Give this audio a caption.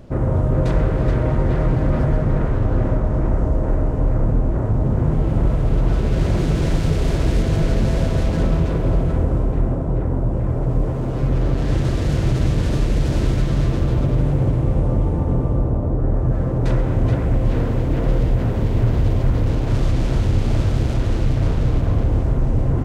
Dark Dramatic Scandinavian Atmo Background
Ambient, Atmo, Atmosphere, Background, Cinematic, Dark, Dramatic, Drone, Eery, Film, Ghost, Ghostly, Hill, Hit, Horror, Mood, Movie, Scandinavian, Scary, Sound, Sound-Design, Spoky, Thriller